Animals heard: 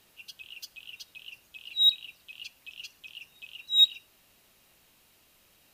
Pygmy Batis, Yellow-breasted Apalis